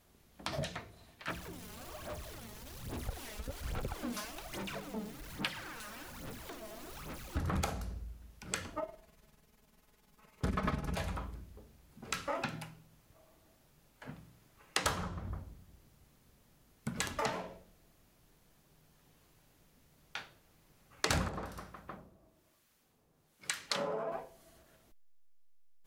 Closet Cabine Door Open Close Lock Unlock
Open, Closet